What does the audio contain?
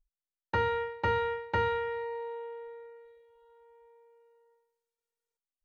A Sharp Piano Sample